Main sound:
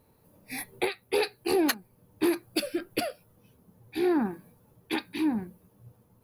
throat clearing